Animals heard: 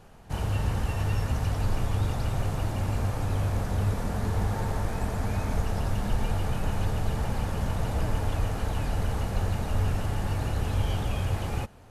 Blue Jay, Northern Flicker